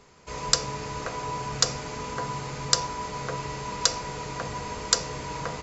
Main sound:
valve